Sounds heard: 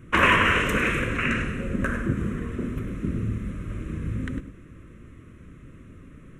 applause, crowd, human group actions